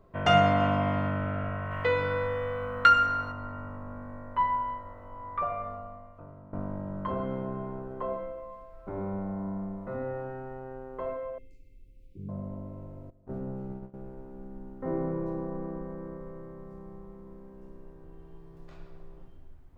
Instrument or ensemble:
solo piano